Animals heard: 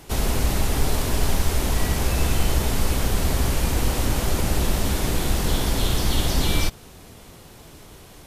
Hermit Thrush, Ovenbird